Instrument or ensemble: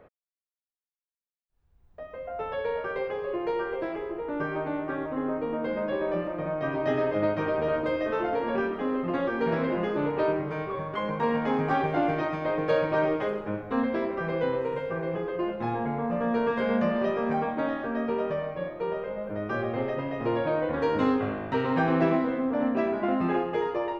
solo piano